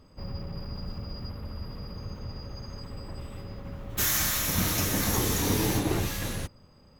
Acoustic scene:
bus